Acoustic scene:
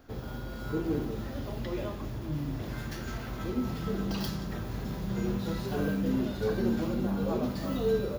restaurant